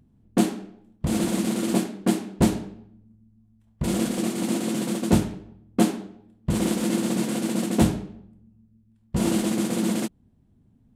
13 drum cadences
Welcome to Rome. We needed some drum cadences for Julius Caesar and I was unable to find any i really liked so we grabbed our orchestra drummer here at the theater and we came up with 13 different cadences for us including JFK's funeral march.
most are done on snare and then again on a single tom, easily looped for duration. They have no verb on them so you can add as you desire for your space
I like to know it's helping a fellow sound designer out.
cadences, drum, drums, military, percussion, toms